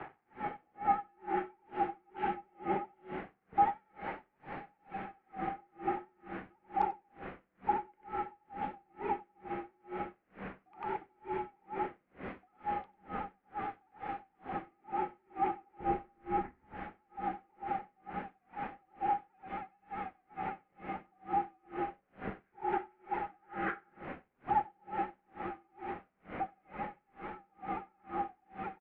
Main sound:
mosquito